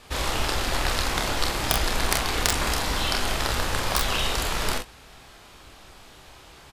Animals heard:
Red-eyed Vireo